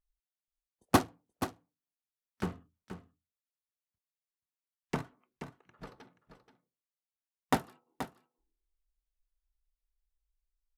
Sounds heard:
thump and thud